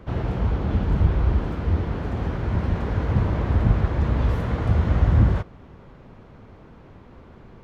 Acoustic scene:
residential area